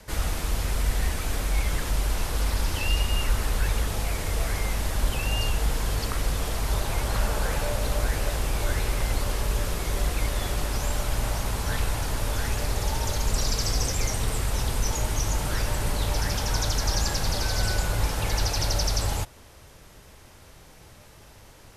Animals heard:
Blue-naped Mousebird, Mariqua Sunbird